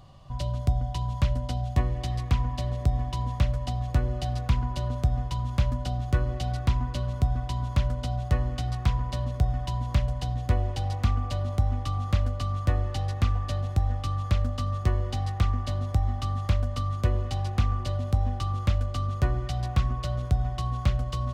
bells electronic loop.
synth list:sylenth,massive,ableton live.